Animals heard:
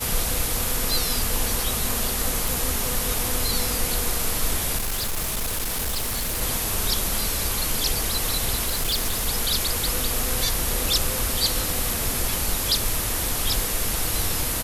Hawaii Amakihi, House Finch